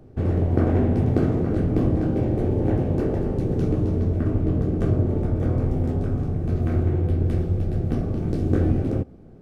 Tapping on a metal statue 01 FX GRM
Recorded on SONY PCM-D50 in Prague 8 - Palmovka.
Aleff
abstract, ambient, bronze, drum, field-recorging, fx, groovy, improvised, INA-GRM, industrial, metal, soundscape, statue, tapping